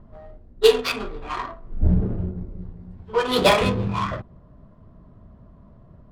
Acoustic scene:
elevator